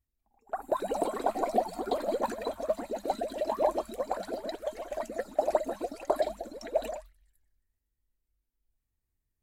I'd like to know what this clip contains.
Bubble Long Sequence
Heavy bubble sequence deep in water with air can
Air, Bubbles, Long